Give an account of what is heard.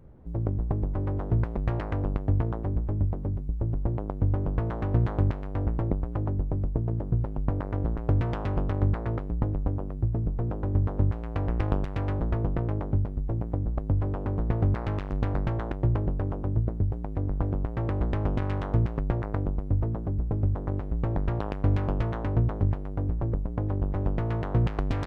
Drones and sequences made by using DSI Tetra and Marantz recorder.
Analog, Sequencer, Tetra